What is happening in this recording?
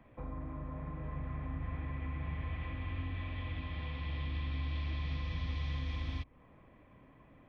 Space ambience: space hanger, space-airport atmosphere, sci-fi, alien sounds. Hard impact sounds, jet takeoff. Recorded and mastered through audio software, no factory samples. Made as an experiment into sound design, here is the result. Recorded in Ireland.
Made by Michaelsoundfx.